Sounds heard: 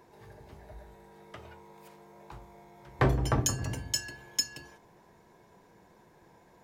coffee machine, cutlery dishes, running water